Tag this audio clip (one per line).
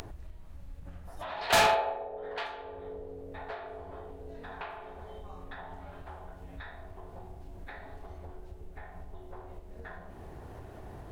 Copper
cylinder
Imperial
sound
The